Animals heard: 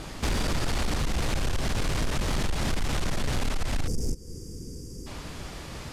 Black-throated Green Warbler